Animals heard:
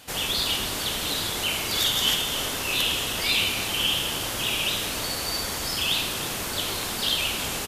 Red-eyed Vireo, Scarlet Tanager